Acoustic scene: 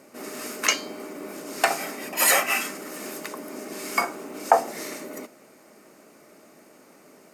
kitchen